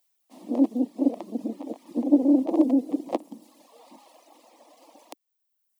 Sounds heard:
wind